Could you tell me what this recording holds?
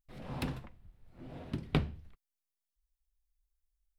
Draw Open Close 1
A wooden draw opened and closed.